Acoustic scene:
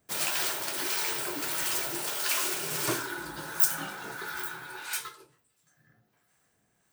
restroom